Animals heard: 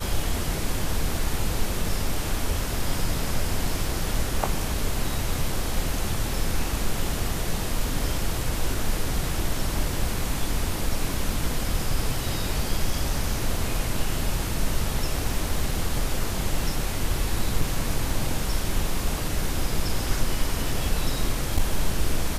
Black-capped Chickadee, Black-throated Blue Warbler, Hermit Thrush, Pine Warbler